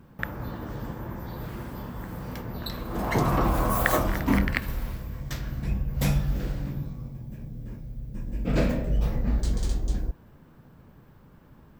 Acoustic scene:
elevator